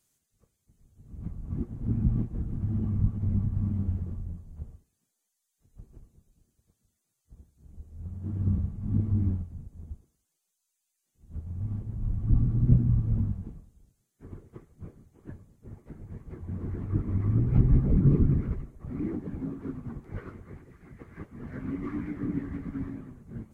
Wind Howling1
Wind howling on a windy eastern cost night. Yes, it contains lots of classic whistles and howls!